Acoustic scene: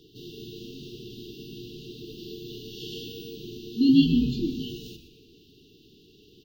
elevator